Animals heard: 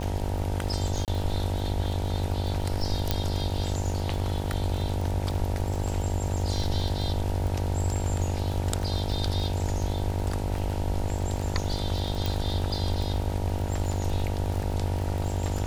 Black-capped Chickadee